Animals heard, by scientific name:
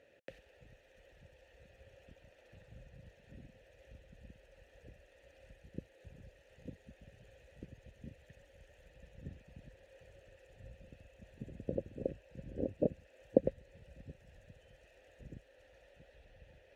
Omocestus viridulus